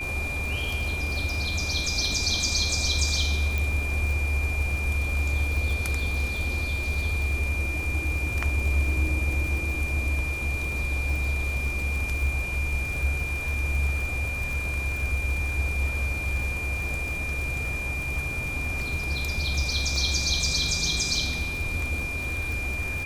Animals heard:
Great Crested Flycatcher, Ovenbird